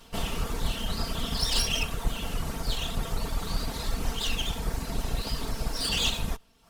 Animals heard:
Eastern Phoebe, Red-eyed Vireo